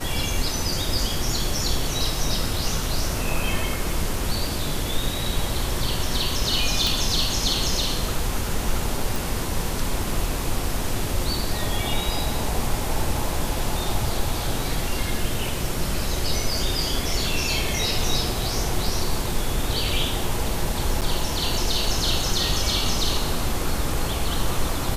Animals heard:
Eastern Wood pewee, Field Sparrow, Indigo Bunting, Ovenbird, Red-eyed Vireo, Wood Thrush